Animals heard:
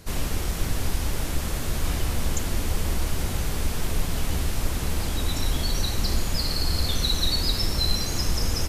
Winter Wren